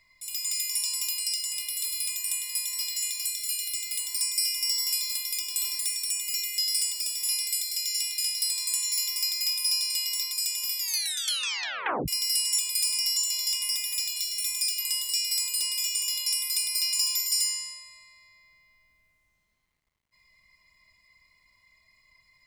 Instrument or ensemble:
triangles